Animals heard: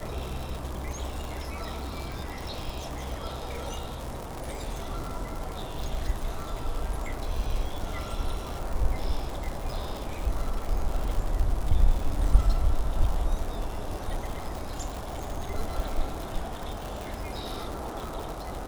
American Robin, Canada Goose, Common Grackle, Red-winged Blackbird, unidentified bird